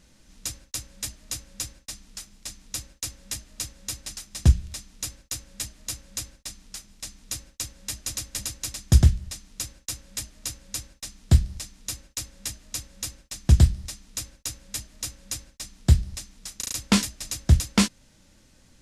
Composure Beat 2
stuff, cut, hiphop